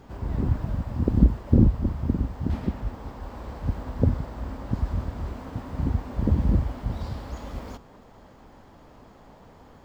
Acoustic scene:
residential area